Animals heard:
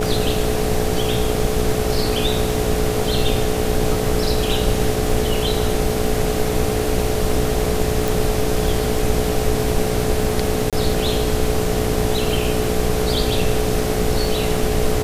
Red-eyed Vireo